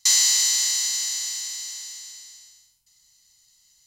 The Future Retro 777 is an analog bassline machine with a nice integrated sequencer. It has flexible routing possibilities and two oscillators, two suboscillators, a noise oscillator, frequency and filter modultion and so on, so it is also possible to experiment and create some drum sounds. Here are some.
analog, fr-777, futureretro, hihat, oh, open